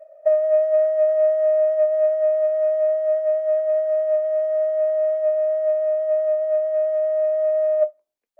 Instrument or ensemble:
ocarina